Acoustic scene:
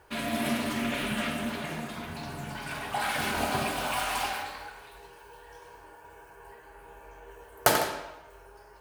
restroom